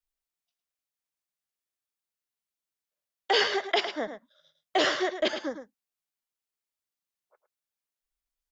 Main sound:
cough